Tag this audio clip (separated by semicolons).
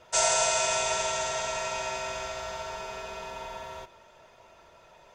ride; cymbal